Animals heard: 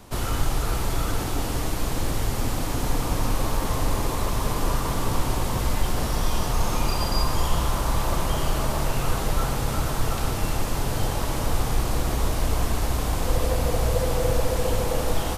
American Crow, Black-throated Green Warbler, Scarlet Tanager